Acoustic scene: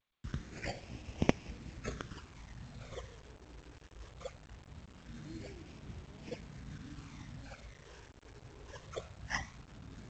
park